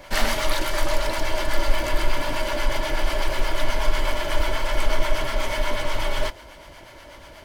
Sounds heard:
toilet flush, domestic sounds and home sounds